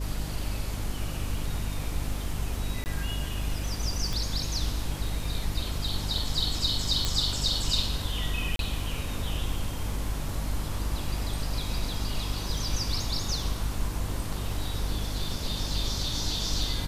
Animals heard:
Chestnut-sided Warbler, Ovenbird, Pine Warbler, Scarlet Tanager, Wood Thrush